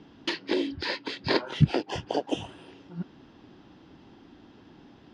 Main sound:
sniff